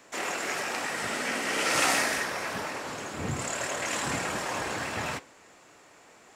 FX - vehiculos